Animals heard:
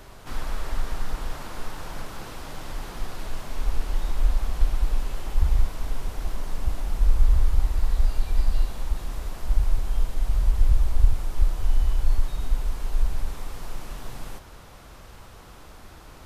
Hermit Thrush, Ovenbird